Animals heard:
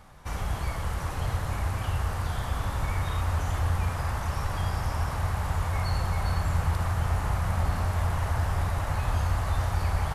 Gray Catbird